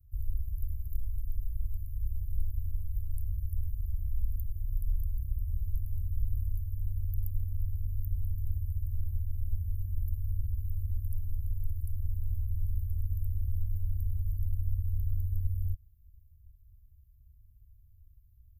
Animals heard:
Black-throated Green Warbler